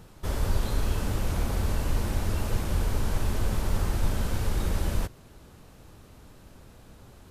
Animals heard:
Hermit Thrush